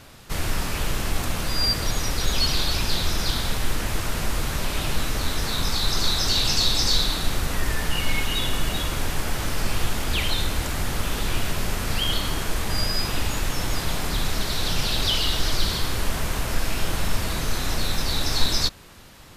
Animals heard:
Blue-headed Vireo, Hermit Thrush, Ovenbird, Red-eyed Vireo